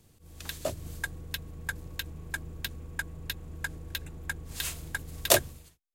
12 Warning lights
car, CZ, Czech, lights, Panska, warning